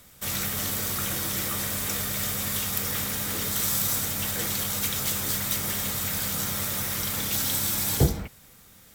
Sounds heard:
running water